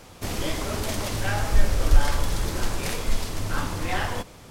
Early morning on the town square of Agüimes on the island of Gran Canaria.
The church bell starts tollin 6 o'clock starting at the first minute.
Recorded with a Zoom H2 with the mics set at 90° dispersion.
This sample is part of the sample-set "GranCan" featuring atmos from the island of Gran Canaria.